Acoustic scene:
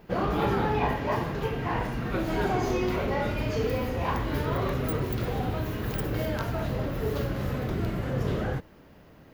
subway station